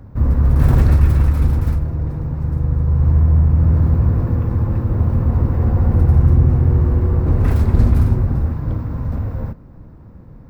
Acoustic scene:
bus